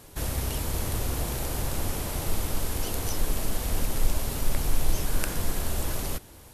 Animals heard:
Erckel's Francolin, Hawaii Amakihi